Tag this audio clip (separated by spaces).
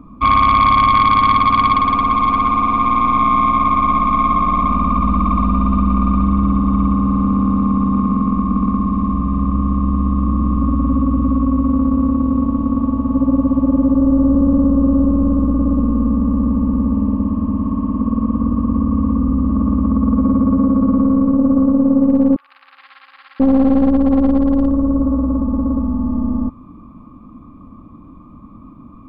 mood scary soundscape space-exploration